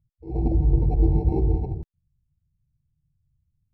Stone Push
drag, lid, rock, boulder, stone, push, earth